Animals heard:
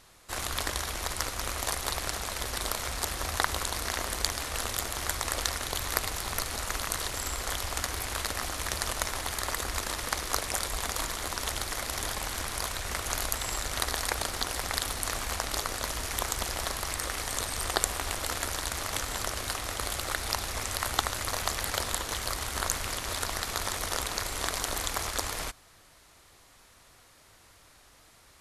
Brown Creeper